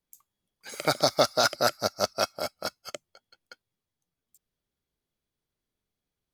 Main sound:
laughter